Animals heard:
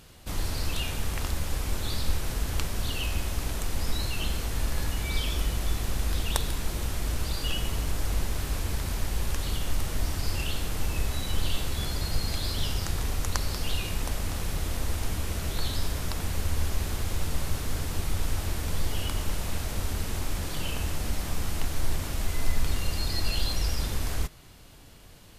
Hermit Thrush, Red-eyed Vireo, Yellow-rumped Warbler